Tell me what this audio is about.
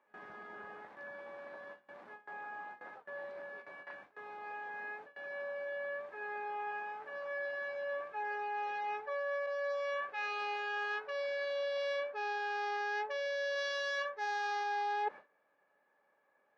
Poliisiauto, vanha, sireeni, hälytysajoneuvo, tulo / Emergency vehicle, old police car, hi-lo siren, approaching from far away, stopping, doors closed
Poliisiauto, hälytyssireeni, pii-paa (hi-lo), lähestyy kaukaa, pysähtyy, ovet.
Paikka/Place: Suomi / Finland / Helsinki
Aika/Date: 10.01.1959
Yleisradio, Sireeni, Poliisiauto, Siren, Finland, Police-car, Finnish-Broadcasting-Company, Tehosteet, Emergency-vehicle, Yle